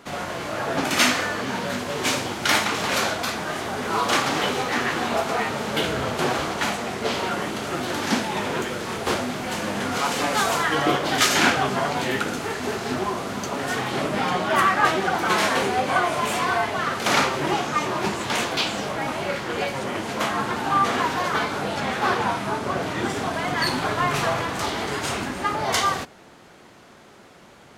Thailand Chiang Mai chinese restaurant big busy crowd tourists and locals lively walla and kitchen wok sounds bg